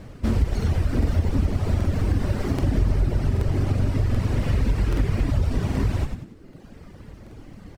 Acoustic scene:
bus